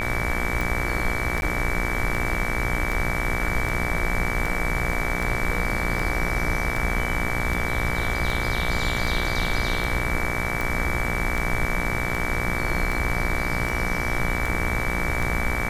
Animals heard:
Brown Creeper, Hermit Thrush, Northern Parula, Ovenbird, Red-winged Blackbird